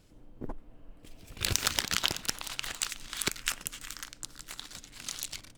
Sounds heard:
crumpling and crinkling